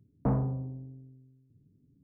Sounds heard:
drum, percussion, musical instrument, music